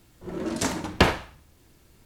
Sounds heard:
drawer open or close, domestic sounds and home sounds